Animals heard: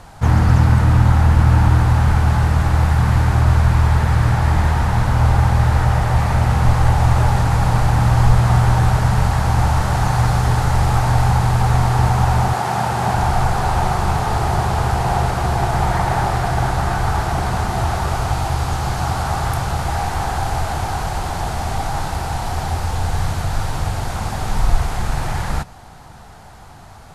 Chestnut-sided Warbler